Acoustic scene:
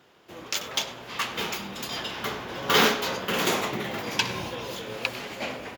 restaurant